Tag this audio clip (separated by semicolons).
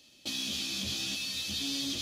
guitar; free; sounds; loops; drums; filter